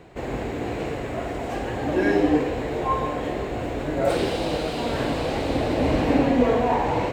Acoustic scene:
subway station